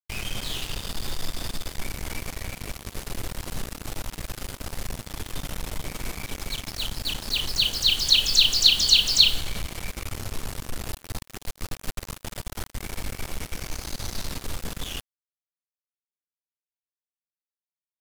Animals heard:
American Robin, Chestnut-sided Warbler, Ovenbird, Pine Warbler, Scarlet Tanager, Tufted Titmouse